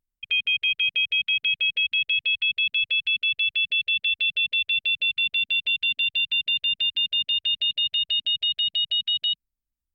A Increasing target lock tone I generated for a personal project. It is Rough and meant to be tweaked for your needs. Sound is supposed to emulate an electronic weapon lock sound.